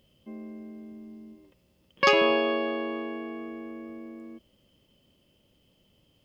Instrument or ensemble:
electric guitar